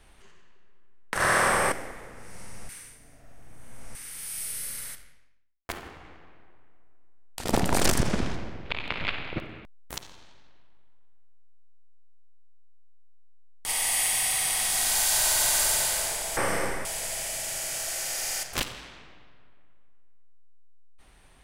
csound - convtest and pvoc
Testing csound's phase vocoder toolset on some field recordings. Part of a longer, less interesting program output. Overzealous use of convolution and time compression/expansion.